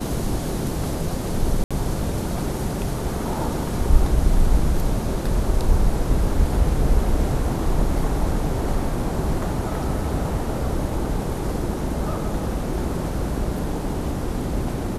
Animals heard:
Canada Goose